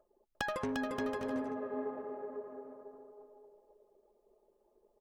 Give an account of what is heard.
Generic unspecific arftificial sound effect that can be used in games to indicate some action was sucessfully fulfilled
effect, game, jingle, sucessful